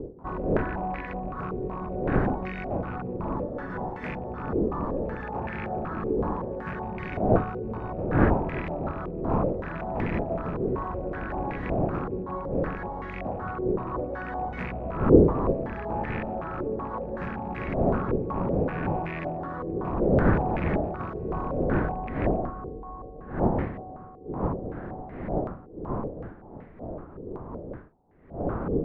Orchestra Music
Genre: Epic Orchestra
Track: 60/100
strings, woodwinds, epic, piano, orchestra, brass, cinematic, bass, percussions